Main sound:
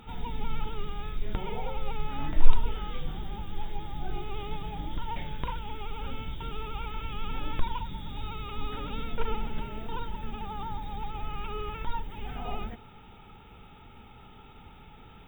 mosquito